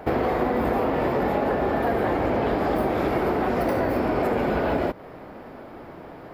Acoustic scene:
crowded indoor